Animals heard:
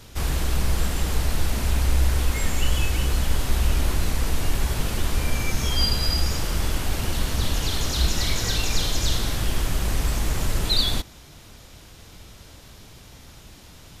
Black-capped Chickadee, Black-throated Green Warbler, Blue-headed Vireo, Hermit Thrush, Ovenbird, Swainson's Thrush